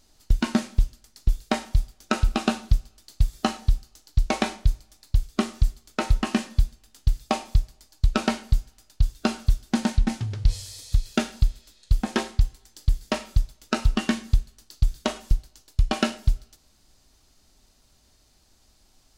Jerusalema 124 bpm - Drum set
This is my drum set recording to the song Jerusalema by Master KG.
124bpm, drums, jerusalema, mix, song